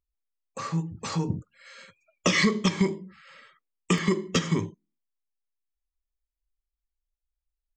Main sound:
cough